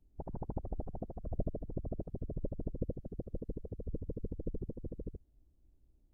ARP 2600 LFO Play
Samples recorded from an ARP 2600 synth.
More Infos:
analog, arp, arp2600, electronic, hardware, noise, sound, synth